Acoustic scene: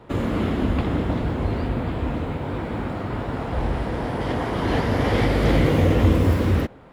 residential area